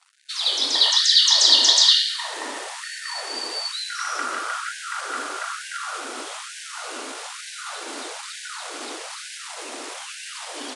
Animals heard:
American Crow, Black-throated Green Warbler, Ovenbird, Scarlet Tanager, Yellow-bellied Sapsucker